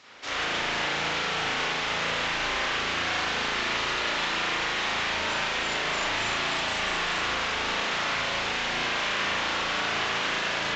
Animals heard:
Golden-crowned Kinglet